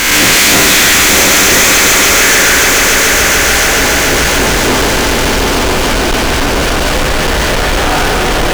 080909 02 grinder metal
grinder over metal hardware